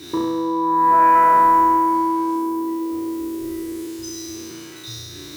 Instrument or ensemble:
strumstick